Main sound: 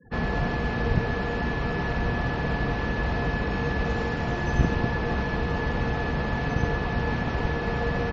fan